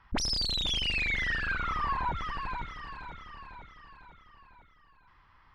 semiq fx 21
effect, sound-design, future, sfx, abstract, fx, soundesign